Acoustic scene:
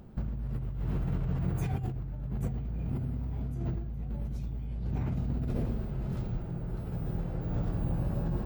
bus